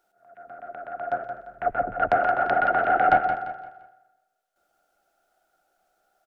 Whoosh StutterMuted ER SFX 14
swish, swoosh, chopped, whoosh, stutter, woosh, air, choppy, chop, swosh, long, transition, soft